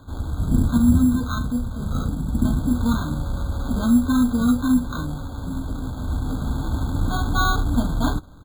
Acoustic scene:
bus